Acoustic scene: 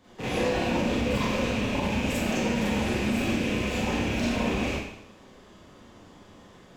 crowded indoor